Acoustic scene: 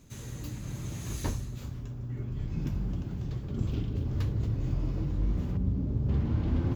bus